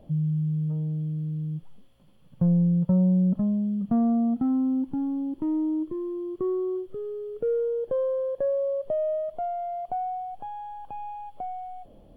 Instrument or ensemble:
electric guitar